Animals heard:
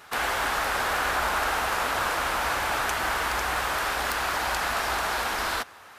Ovenbird